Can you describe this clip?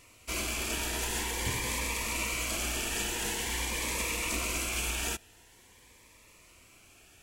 An electric saw in operation cutting a piece of metal at the Box Shop art studio in San Francisco.
aip09, electric-saw, san-francisco, stanford-university